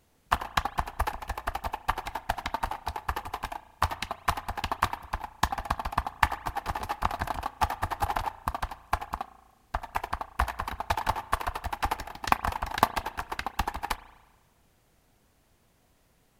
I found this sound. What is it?
Braille'n speak is a notetaker for blind people with Braille input and speech output. The development was discontinued. Here is an example how it sounds when someone is typing on it. Recorded with Zoom H1.